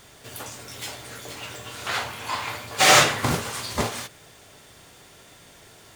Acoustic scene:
restroom